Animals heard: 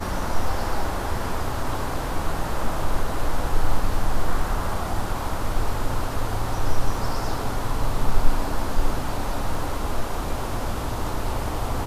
Chestnut-sided Warbler